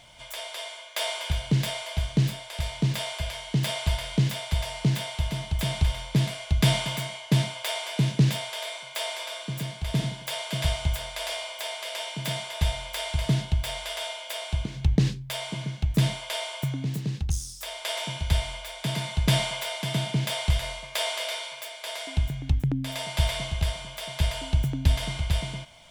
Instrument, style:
drum kit, jazz